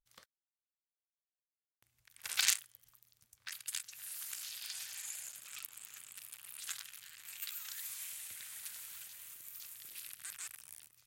grapefruit squish
Squishing half a grapefruit in a bunch of different ways to make some gross and strange sounds. Recorded with AT4021 mic an Modified Marantz PMD661. There was some noise from our neighbor's heat so I EQ'd that out as much as possible.